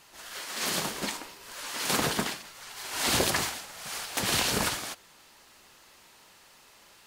CLOTH Plastic Jacket 1
This is a jacket that is being flapped. Great for foley!
Movement, Jacket, Cloth, Flapping, Clothing, Plastic, Shacking, Foley